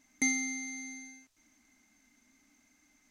Preset Light-Harp C
Casio HZ-600 sample preset 80s synth
Casio, preset